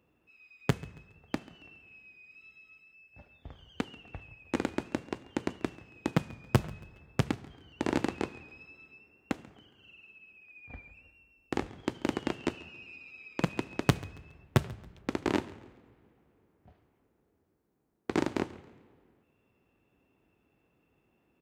Fuegos 2016 Binaural
2016 Fireworks recorded with a Soundfield SPS200 on a Aeta 4Minx, processed by HarpexB
2016, ambisonic, Binaural, Fireworks, soundfield, sps200